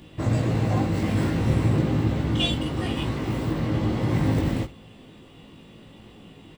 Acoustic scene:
car